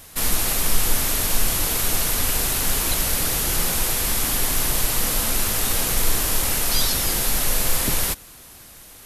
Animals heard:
Hawaii Amakihi